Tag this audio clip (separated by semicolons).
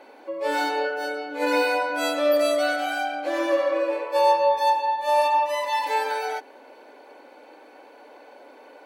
Baroque; Reverb; Violin; Prelude